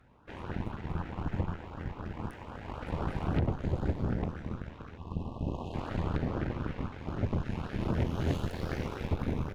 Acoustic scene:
street